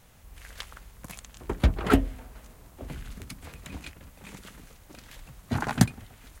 Mercedes Benz 200 D, mersu. Tavaratilan luukku auki ja kiinni muutaman kerran.
Paikka/Place: Suomi / Finland / Vihti.
Aika/Date: 1985.